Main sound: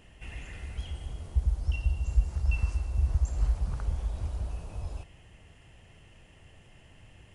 bird chirp